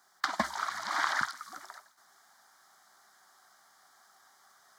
WATRSplsh rock splash 32 TK SASSMKH8020
Throwing various sized rocks into a large lake. Microphones: Sennheiser MKH 8020 in SASS
Recorder: Zaxcom Maxx
effect, gurgle, lake, rock, splash, sploosh, water